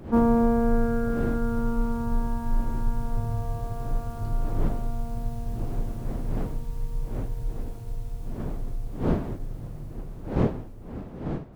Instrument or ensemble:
grand piano